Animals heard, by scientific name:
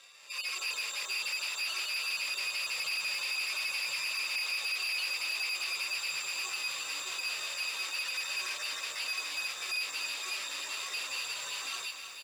Boana bischoffi, Boana faber, Elachistocleis bicolor, Sphaenorhynchus surdus